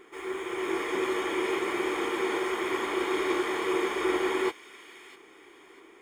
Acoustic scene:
car